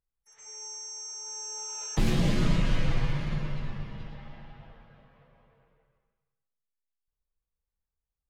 Plasma Burst (mix)
I decided to take the charge from chipfork's and slow it down and the burst from john129pats' and give it a bit more bass and some reverb, resulting in exactly what I need.
space, sci-fi